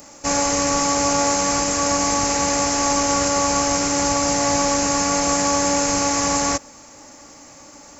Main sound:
fan